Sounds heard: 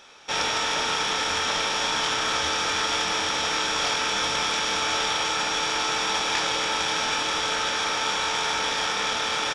idling, engine